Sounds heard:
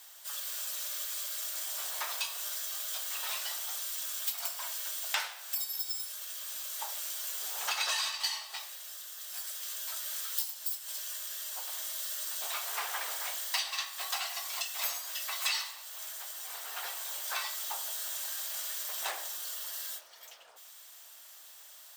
cutlery dishes, running water